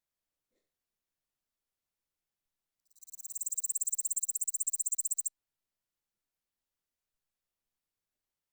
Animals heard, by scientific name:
Pholidoptera littoralis